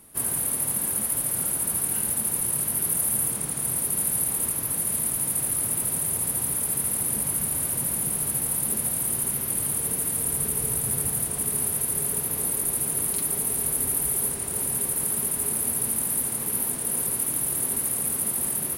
Recorded near a farmhouse with crickets in the garden. In the distance you can sometimes hear cars from a road.
Recorded in Gasel, Switzerland.